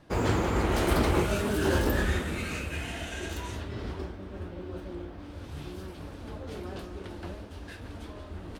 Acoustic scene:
subway